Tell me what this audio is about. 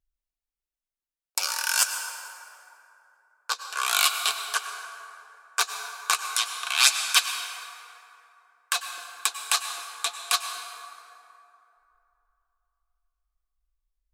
Obviously I'm not a percussionist. These are just a few takes I made with a borrowed plastic guiro. After a few single samples I included a clumsily played "quintillo" rhythm.
GEAR:
Neumann TLM-102
Arturia AUDIOFUSE Interface
Mono